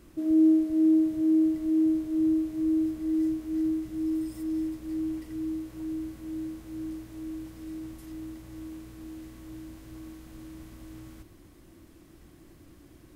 Making my singing bowl sing
singing, bell, tibetan, sing, ringong